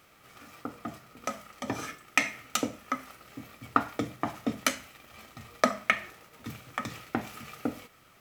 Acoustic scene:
kitchen